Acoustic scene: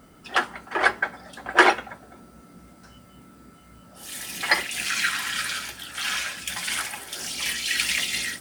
kitchen